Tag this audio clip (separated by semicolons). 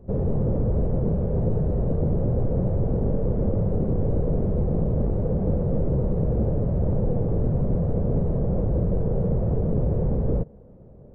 winds; blow; rumble; high; whoosh; ambiance